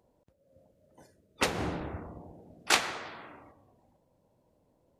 pam pam
knock, pam, shoot